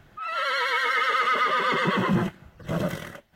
Mare in heat